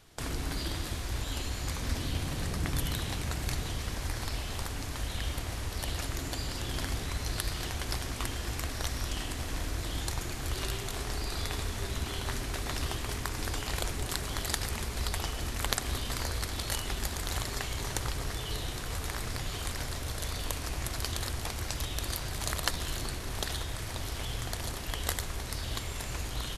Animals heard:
Black-capped Chickadee, Eastern Wood-Pewee, Red-eyed Vireo, unidentified bird